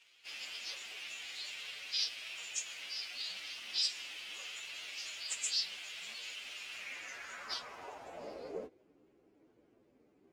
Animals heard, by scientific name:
Boana bischoffi, Leptodactylus latrans, Sphaenorhynchus surdus